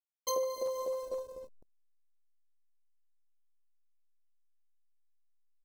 success bell
A success, win sound.
bonus, cartoon, bell, sparkle, game, win, success